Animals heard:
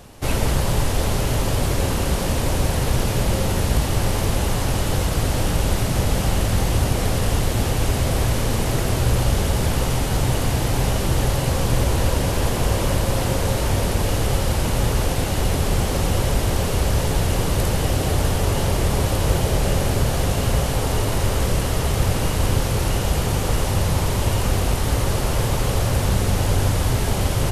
Ovenbird